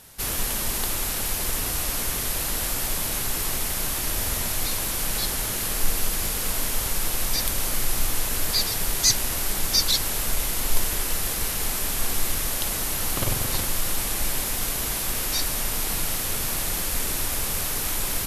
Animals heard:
Hawaii Amakihi